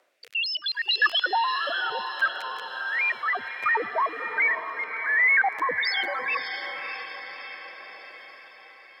Robot kind of high pitch sounds
Robotic speaking gibberish sounds
talk, data, automation, mechanical, analog, droid, computer, command, machine, speech, bionic, galaxy, spaceship, electronic, robot, alien, android, intelligent, gadget, robotic, application, interface, cyborg, space, artificial